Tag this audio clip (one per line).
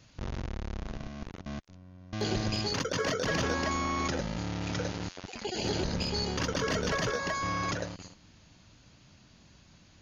ambient
bent